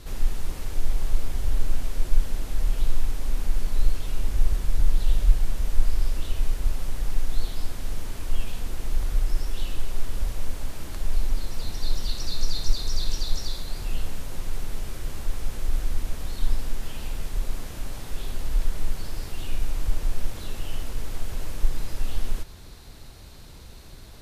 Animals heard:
Ovenbird, Red-eyed Vireo